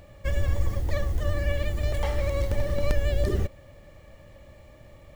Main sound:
mosquito